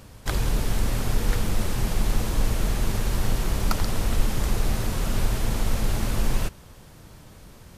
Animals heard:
Hermit Thrush